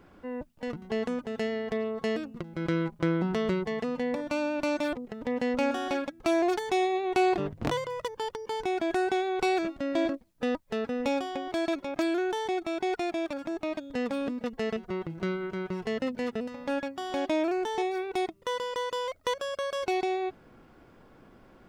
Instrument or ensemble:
acoustic guitar